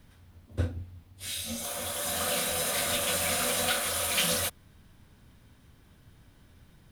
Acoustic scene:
restroom